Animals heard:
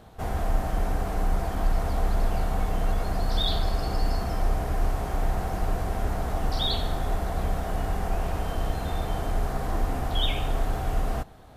Blackburnian Warbler, Blue-headed Vireo, Common Yellowthroat, Hermit Thrush, Yellow-rumped Warbler